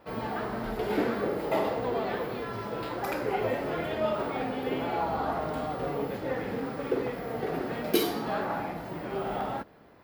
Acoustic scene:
cafe